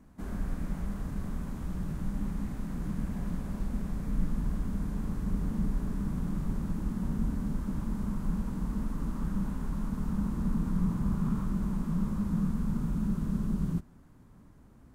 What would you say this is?
Snowy day, ambience
06.01.2016, outside
Snowy evening ambience.
Recorded with a crude DIY binaural microphone and a Zoom H-5.
Cut and transcoded with ocenaudio.
ambient, background-sound, raw, snow, winter